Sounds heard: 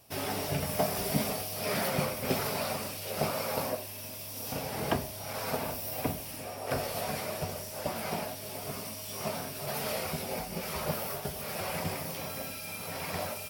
bell ringing, vacuum cleaner